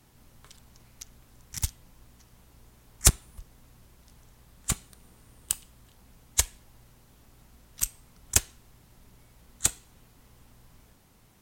Flicking my bic recorded with laptop and USB microphone in the bedroom.
bedroom, lighter, foley, noises, flick, flint